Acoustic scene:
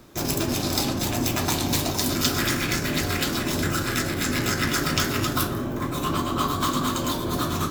restroom